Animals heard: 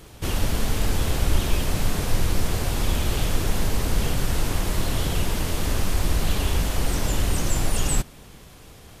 Blackburnian Warbler, Red-eyed Vireo